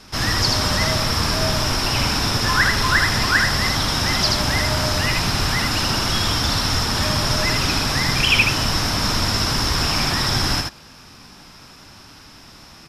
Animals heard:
Emerald-spotted Wood-Dove, Slate-colored Boubou